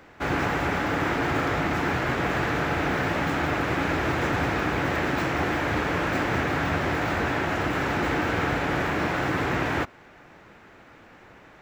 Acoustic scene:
subway station